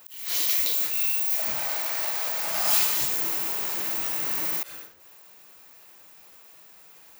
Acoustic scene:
restroom